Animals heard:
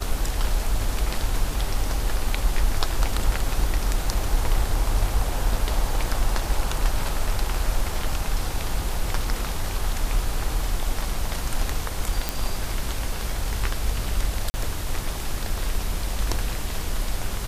Black-throated Green Warbler